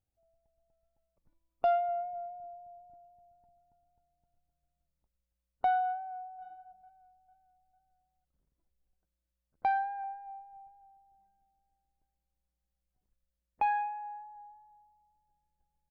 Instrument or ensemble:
electric guitar